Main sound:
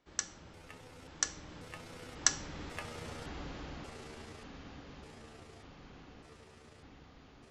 valve